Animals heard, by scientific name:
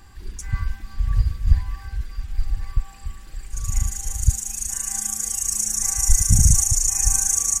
Tettigonia cantans